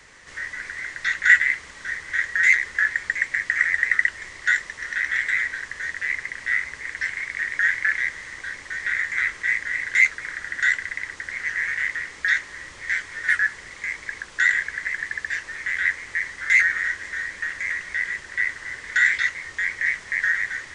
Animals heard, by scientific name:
Boana bischoffi